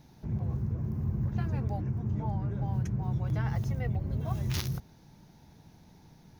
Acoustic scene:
car